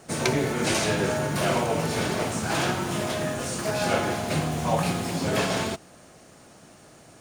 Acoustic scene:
cafe